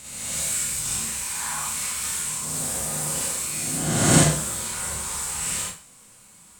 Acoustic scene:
kitchen